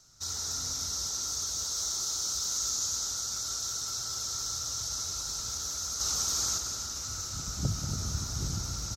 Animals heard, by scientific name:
Magicicada septendecim